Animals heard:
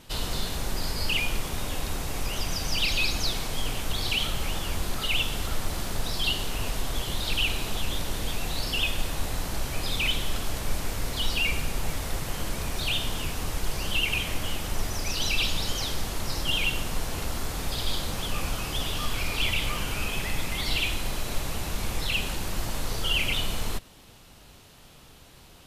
American Crow, Chestnut-sided Warbler, Eastern Wood pewee, Ovenbird, Red-eyed Vireo, Rose-breasted Grosbeak, Scarlet Tanager